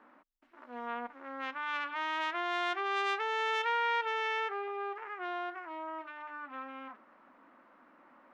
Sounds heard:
trumpet, brass instrument, musical instrument, music